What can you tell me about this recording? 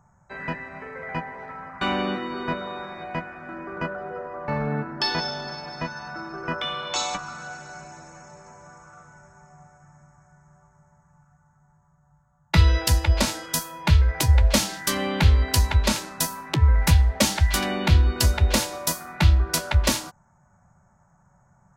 Piano/Synth & Drums - (90bpm)
List of all sounds and license's below.
This sound contains loop points for seamless looping.
Drum Hits » Driven Snare by eryps
Odd Samples » Gas Bottle Perc1 by oddsamples
DIY Drum Kit » 80s Hat by Hard3eat
Electronic Closed High Hats » Electronic Closed High Hat #1 by IanStarGem
kicks & bass sounds » Punchy Trance Kick 2 by waveplay
snare by ojirio
bass, beat, dance, drum, drum-loop, drums, groovy, hat, kick, loop, percussion, piano, rhodes, snare, synth